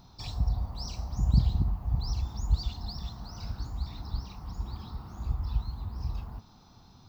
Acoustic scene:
park